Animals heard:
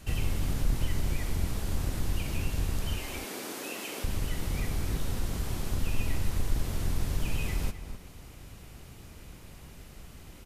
American Robin